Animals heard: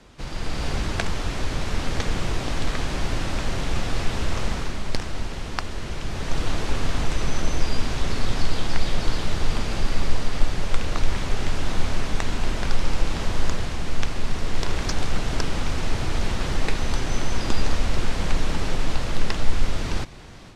Black-throated Green Warbler, Dark-eyed Junco, Ovenbird